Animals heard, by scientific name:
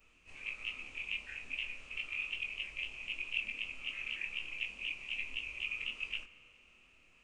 Boana bischoffi, Leptodactylus latrans, Scinax perereca, Sphaenorhynchus surdus